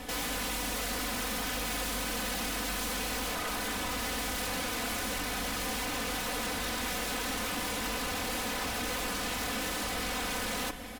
180619 BerlinKoenigsdruck WA RearHall ST
Stereo recording of the main printing floor of a printing firm in Berlin/Germany. Recording was conducted in the rear of the hall, printing machines are running and idling, some workers' voices can be heard in the background.
Recorded with a Zoom H2n, mics set to 90° dispersion.
This recording is also available in 5.1 surround. Drop me a message if you want it.